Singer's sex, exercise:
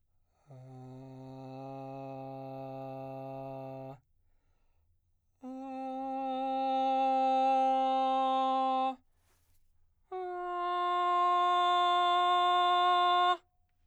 male, long tones